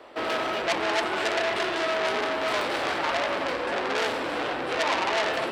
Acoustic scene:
crowded indoor